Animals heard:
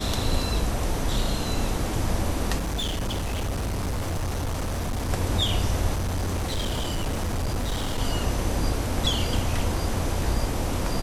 Boat-billed Flycatcher